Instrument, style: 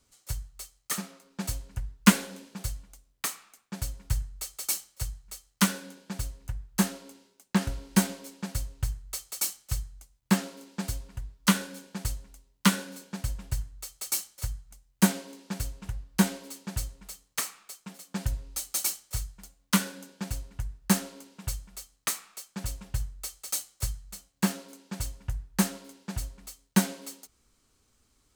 drum kit, neworleans